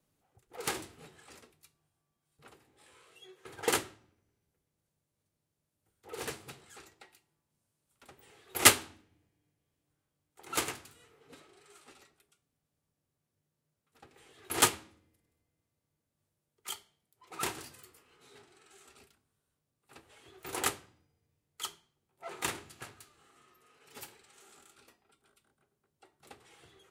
Old Electric Stove, Oven Door Open and Close, Distant
Sounds recorded from an old electric stove, metal hinges, door and switches.
cook, oven, house, sound-effect, sfx, stove, switch, cooking, kitchen, household, fx, door, metal